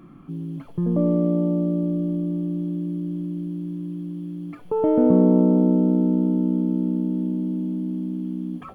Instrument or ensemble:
electric guitar